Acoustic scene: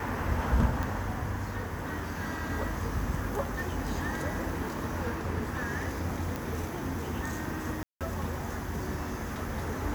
street